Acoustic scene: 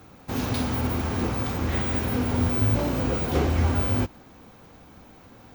cafe